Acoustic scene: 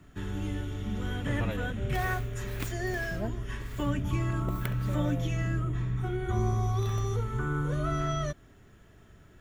car